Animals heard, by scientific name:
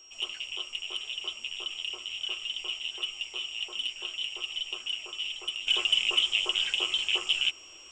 Boana faber, Leptodactylus latrans, Physalaemus cuvieri, Sphaenorhynchus surdus